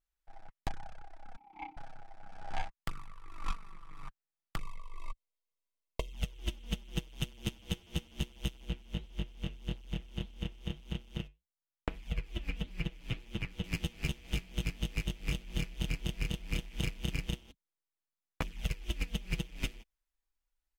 Various repetitive engine thrums and scientific glitches.